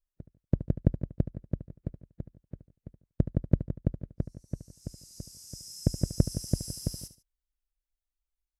A noise of striking on a microphone, with a delay effect. Made with Cubase SX 3 and Reason 3.